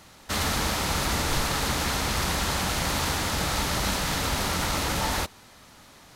windy lane
August 28, 2006. A windy day, I decided to drive out to a local road near where I live. Managed to catch the sound of the wind in the trees, dogs barking at kennels quite a way away and a few cars passing me too. Also a cyclist, but this is faint so listen carefully :o) There had been some heavy rain just before I recorded, and bird song is almost, (strangely), absent... Recorded Maplin Mic > Sony MD > Audacity.
barking, bird-song, countryside, distant, field-recording, lane, leaves, rustle, traffic, weather, windy